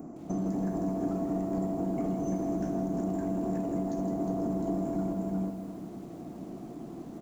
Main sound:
pump